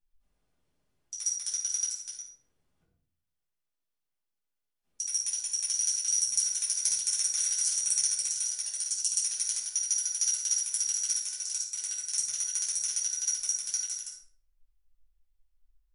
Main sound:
bell